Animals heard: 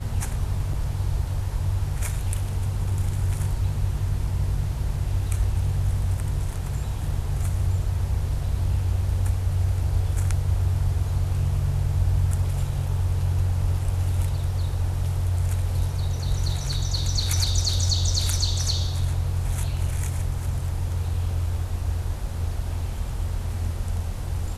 Ovenbird